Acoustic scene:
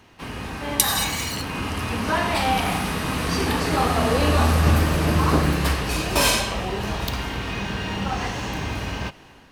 restaurant